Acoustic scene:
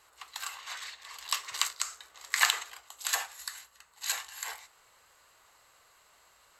kitchen